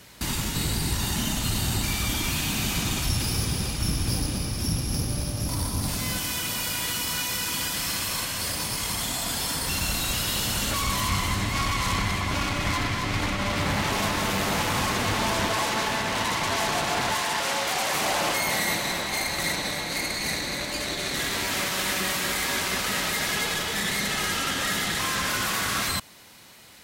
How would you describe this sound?
A long, creepy dark ambience that can loop. Suitable for tense or creepy environments in games or films. Made in FL Studio using Absynth 5.